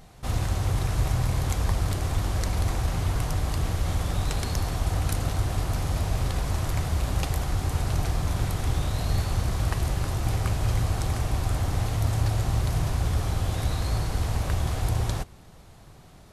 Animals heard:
Eastern Wood-Pewee